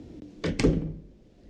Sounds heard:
slam, door, domestic sounds and home sounds